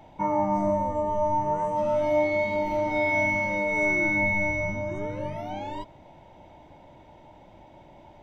Ds.ItaloW.TrumpeterGirl.4
desperate call for Help. S.O.S.